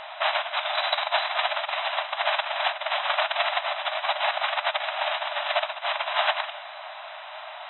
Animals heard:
Winter Wren